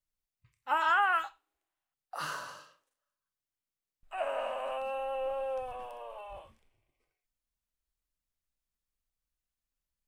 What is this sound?
Pain part 1: groan, torture, suffering, despair, man, male
torture, groan, suffering, male